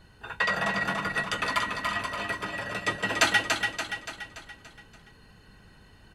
Metal rattle
rattle that could function as drawbridge
drawbridge, texture, metal, rattle, mechanics